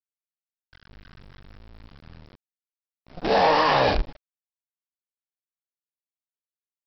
Monster growl and roar sounds. I recorded my own voice with a Blue Yeti mic, then edited the sound in Audacity.